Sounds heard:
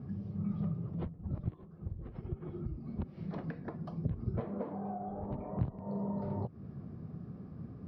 coffee machine, running water